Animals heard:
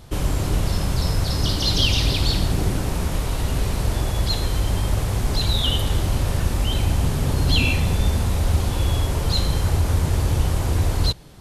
American Robin, Black-capped Chickadee, Northern Waterthrush, Yellow-throated Vireo